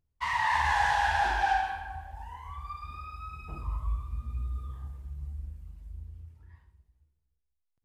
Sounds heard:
car, motor vehicle (road), vehicle